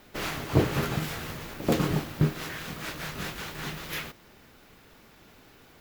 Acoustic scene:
restroom